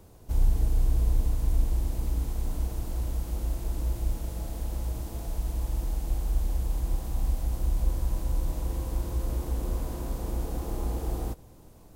abyss ambience1
Unknown Sound I Made In My Bathroom First Sound I Record Is My Bedroom Roomtone I Use My Kid’s Laptop And I Recorded And Second Sound Is The Dark Ambience I Used My Objects In My Kitchen, Basement And My Attic I Use My Kid’s Laptop Again And I Record 37 Samples And 22 Generates I Really Too Busy To Edit All This Samples And Generates I Exported This Audio And I Uploaded In My Mom’s Cellphone And I’m Done Exporting Too Much Samples
Abyss, Ambience, Ambient, Atmosphere, Bathroom, Bedroom, Dark, Darkness, Drone, Effect, Effects, Home, Horror, Room, Roomtone, Scary, Sound, Tone